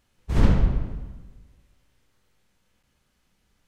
This sample is actually the sound of turning my guitar effect off during a recording. It was treated with epicVerb + stereo enhancement.
bass, boom, hit, processed, reverb